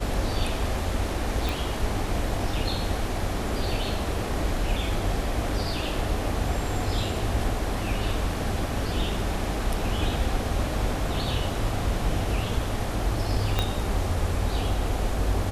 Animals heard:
Red-eyed Vireo